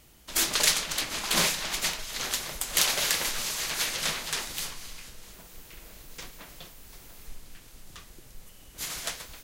Lighting fire in an old wood-heated stove. Preparing wood and paper, lighting with match. Recorded in an old house in Nykarleby, Finland, with ATR25 stereo microphone to Sony minidisc recorder.
field-recording, fire, household, lighting, match, paper-rustling, stove, wood